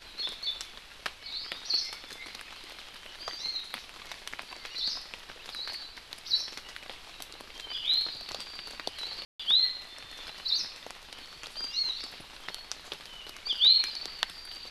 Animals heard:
Hawaii Amakihi, Iiwi